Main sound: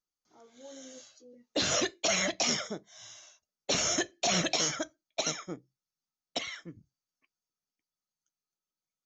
cough